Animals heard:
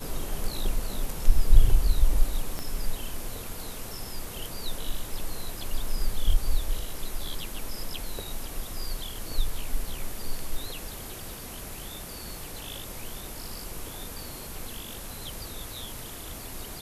Eurasian Skylark